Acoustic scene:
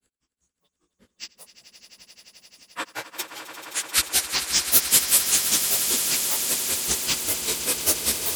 restroom